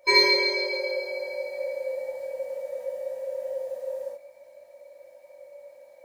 Toy records#15-A#3-01
Complete Toy Piano samples. File name gives info: Toy records#02(<-number for filing)-C3(<-place on notes)-01(<-velocity 1-3...sometimes 4).
sample, toypiano, instrument, samples, piano